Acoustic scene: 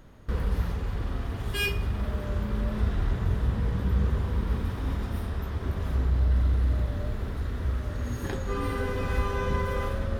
bus